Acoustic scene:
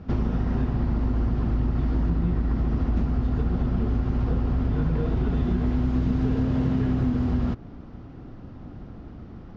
bus